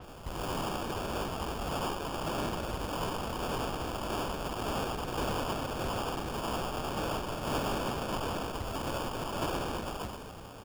Walking through grass.